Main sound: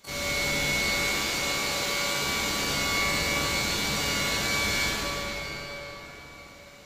pump